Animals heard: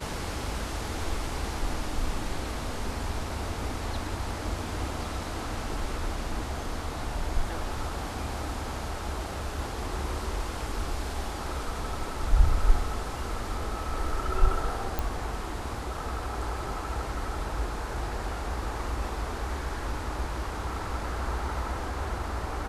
American Goldfinch